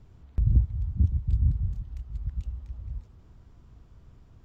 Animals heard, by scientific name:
Trimerotropis verruculata